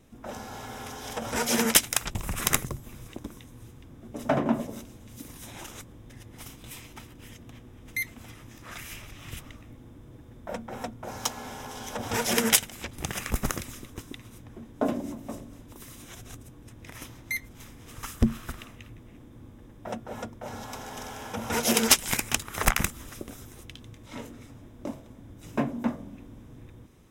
Recording of library books being checked-in and the hold receipt being printed. Some sound of books being de-sensitized. Recored on Zoom H2.